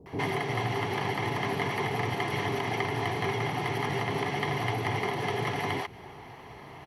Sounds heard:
drill, power tool, tools